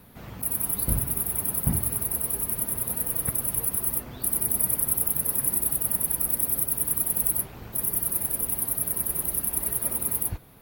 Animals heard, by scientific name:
Tettigonia viridissima